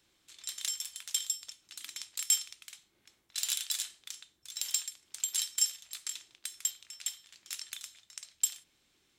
A stereo recording of a bunch of aluminium climbing gear jingling. Rode NT-4 > FEL battery pre-amp > Zoom H2 line in.